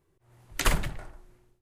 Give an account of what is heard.
door close
A simple home door closing, recorded from inside. Some might call this a slam.
close, closing, door, home, household, lock, shut, slam, slamming